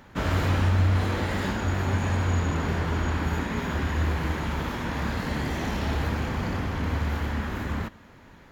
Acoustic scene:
street